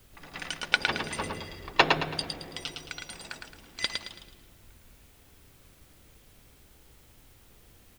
Clattering Keys 01 processed 01
clattering, motion, rattling, shaking